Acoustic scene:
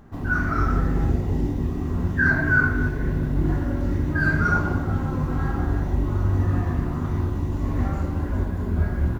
elevator